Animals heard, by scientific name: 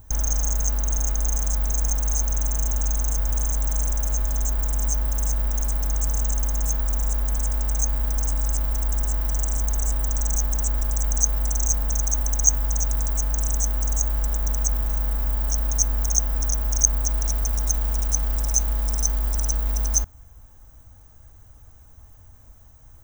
Zvenella geniculata